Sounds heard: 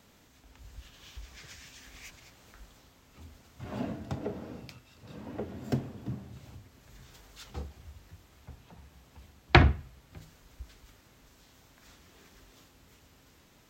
wardrobe drawer open close